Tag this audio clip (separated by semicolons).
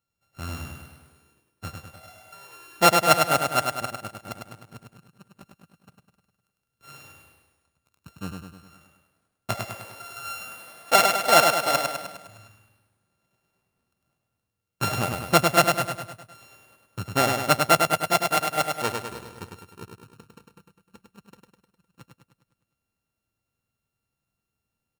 Guffaw; Giggle; Laughing; Snicker